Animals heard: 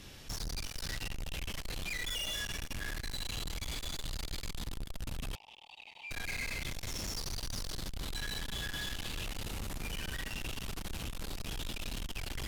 Black-and-white Warbler, Black-capped Chickadee, Blue Jay, Chestnut-sided Warbler, Pine Warbler, Red-eyed Vireo, Wood Thrush